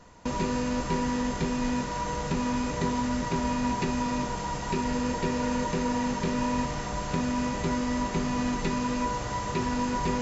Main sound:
slide rail